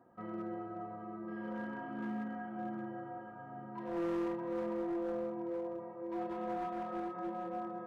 Simultaneous Notes
Series of notes played simultaneously and then mixed.
Echo, Verbate, ReaDelay, Notes, ReaPitch, Stereo